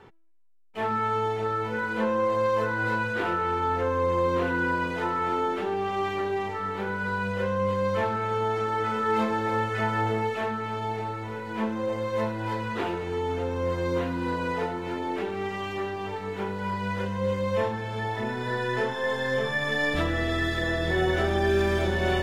Uplifting Dramatic Soundtrack - War Around Us
score, timpani, cinematic, music, film, dramatic, emotional, epic, atmosphere, ambient, outro, classical-music, battle, orchestral, misterbates, violin, theme, orchestra, best, movie, sypmhonic, free, soundtrack, strings, war, hans-zimmer